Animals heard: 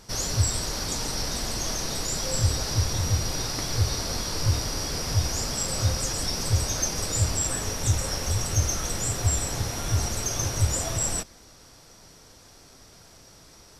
Andean Emerald